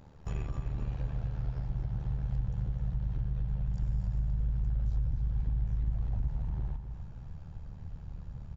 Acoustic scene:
car